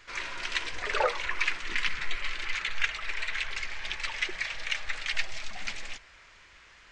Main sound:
waves